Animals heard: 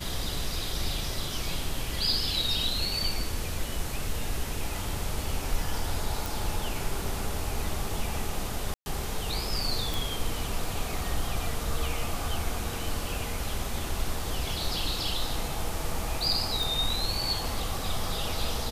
Eastern Wood pewee, Mourning Warbler, Ovenbird, Scarlet Tanager